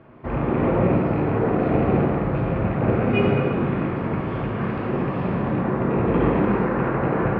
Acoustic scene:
street